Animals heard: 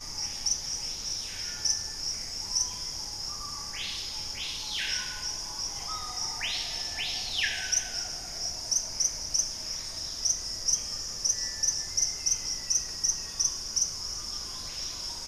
Black-capped Becard, Black-faced Antthrush, Dusky-capped Greenlet, Dusky-throated Antshrike, Gray Antbird, Screaming Piha, White-crested Spadebill, unidentified bird